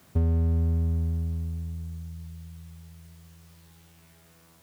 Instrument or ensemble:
piano